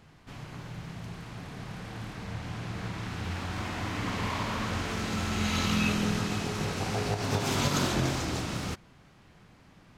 Thailand Bangkok traffic med morning motorcycles from 2nd floor window tight street echo1
Thailand Bangkok traffic med morning motorcycles from 2nd floor window tight street echo
Bangkok, field-recording, morning, motorcycles, Thailand, traffic